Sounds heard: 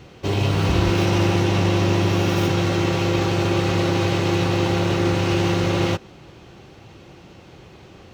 microwave